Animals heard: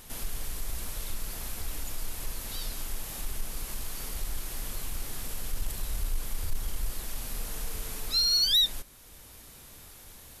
Eurasian Skylark, Hawaii Amakihi